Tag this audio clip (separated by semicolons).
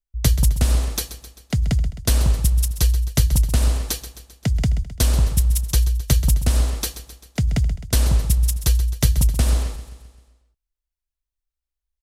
rhythm; digital; dance; beat